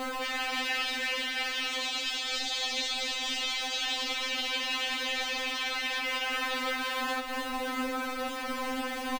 nyc burlcoatbroad ambiance
Outside Burlington Coat Factory on West Broadway in New York City recorded with DS-40 and edited in Wavosaur.
ambiance, field-recording, new-york-city, urban